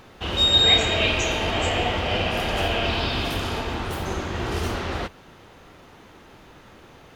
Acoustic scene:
subway station